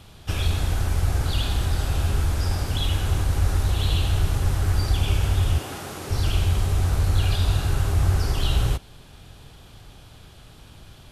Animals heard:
Red-eyed Vireo